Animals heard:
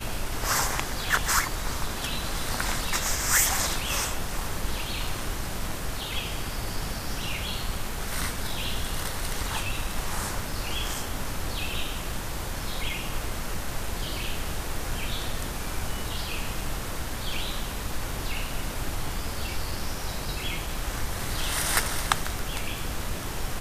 Black-throated Blue Warbler, Red-eyed Vireo